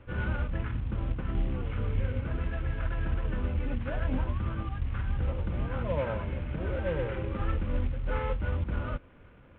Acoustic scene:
car